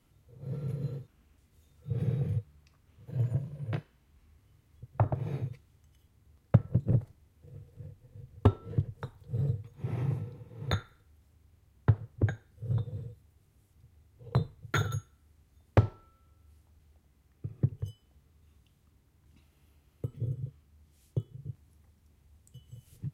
Assorted Ceramic Bottles, Jugs and Bowls clanking against each other, sliding over a wooden surface, being touched or put down, scraping the Ceramic bowl with a metal Spoon and placing the bottle ready to pour into another ceramic glass.